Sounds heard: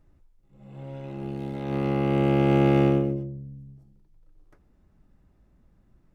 bowed string instrument, musical instrument, music